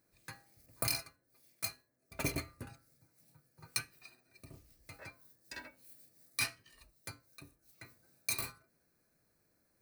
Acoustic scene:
kitchen